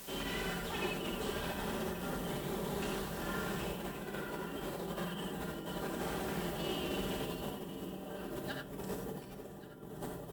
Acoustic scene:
residential area